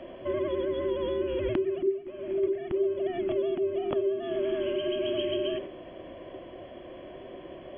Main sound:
mosquito